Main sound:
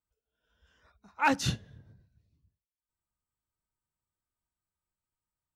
sneeze